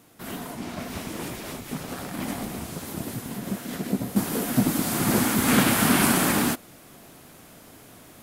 Snowboard Slide Loop Mono 04
Snowboard - Loop.
Other Snowboard loops:
Gear: Tascam DR-05.
field-recording, glide, gliding, ice, loop, slide, sliding, snow, snowboard, winter, winter-sport